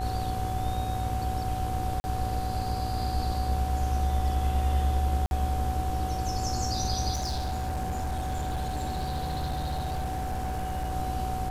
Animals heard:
Blackburnian Warbler, Chestnut-sided Warbler, Dark-eyed Junco, Eastern Wood pewee, Hermit Thrush, Pine Warbler, Red-eyed Vireo